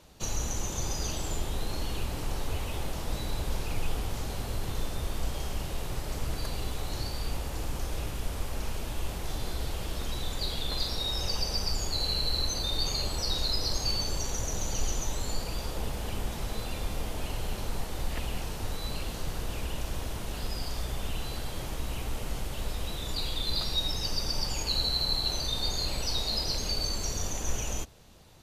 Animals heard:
Eastern Wood pewee, Hermit Thrush, Red-eyed Vireo, Winter Wren